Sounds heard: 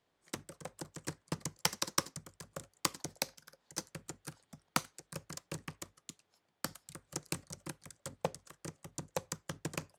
computer keyboard, typing, domestic sounds and home sounds